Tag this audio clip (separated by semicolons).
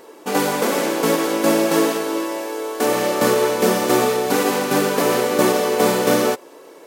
electronica; free; pads